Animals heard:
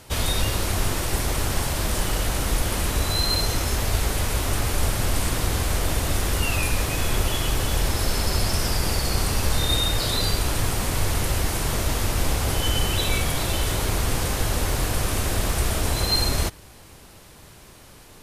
Hermit Thrush, Orange-crowned Warbler